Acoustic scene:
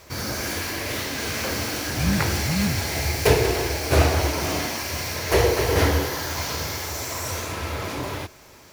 restroom